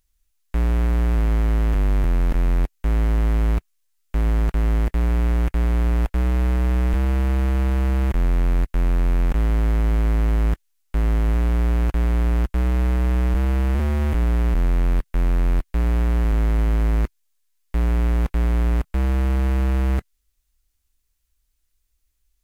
Target Lock 150 Beep
A target lock beep (in my mind similar to the beeps heard in the Death Star strategy session in Star Wars) playing at 150 BPM.
beep, console, HUD, laser, Lock, Sci-fi, ship, space, star, Target, Urgent, wars